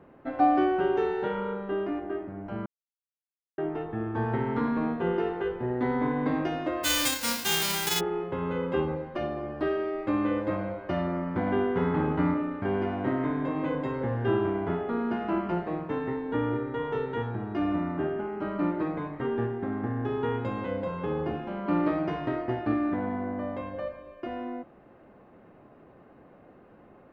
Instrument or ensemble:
solo piano